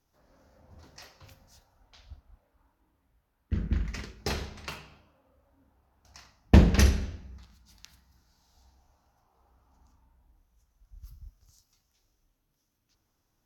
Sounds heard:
door open close